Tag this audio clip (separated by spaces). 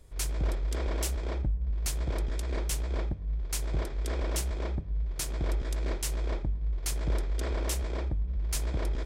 experimental glitch-hop loop monome recordings rhythm undanceable